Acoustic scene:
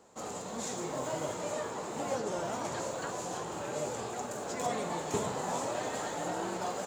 cafe